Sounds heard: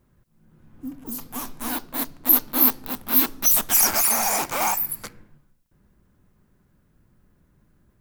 squeak